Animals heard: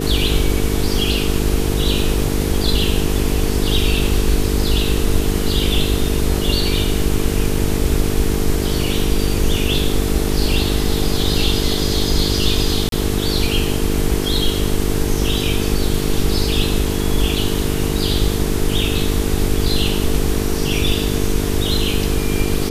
Black-throated Green Warbler, Hermit Thrush, Ovenbird, Red-eyed Vireo